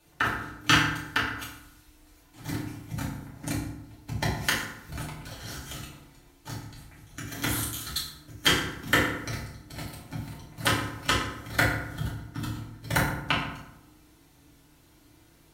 Cooking Prep
Cutting carrots to cook
carrots, chopping, cooking, cooking-prep, vegetables